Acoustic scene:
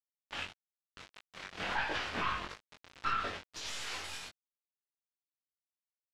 restroom